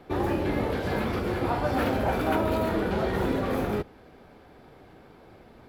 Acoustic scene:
crowded indoor